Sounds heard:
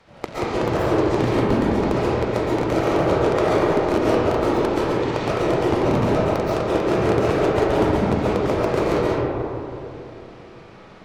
fireworks, explosion